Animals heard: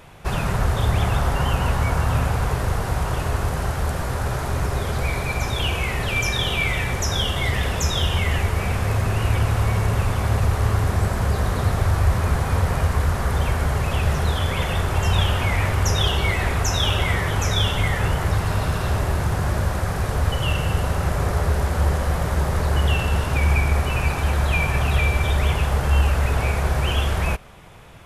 Baltimore Oriole, Northern Cardinal, Rose-breasted Grosbeak